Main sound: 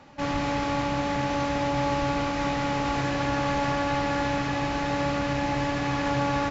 fan